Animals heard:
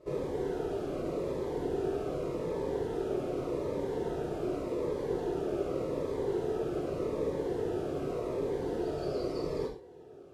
Black-and-white Warbler, Yellow-rumped Warbler